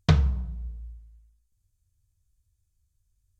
Rick DRUM TOM LO hard
Tom lo hard
rick, stereo